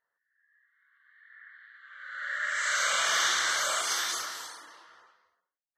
Ghost Fx
A processed 909 ride cymbal... I went on a mad processing excursion for about 10 mins, threw in lots of crap and ended up with this.
ghost, eerie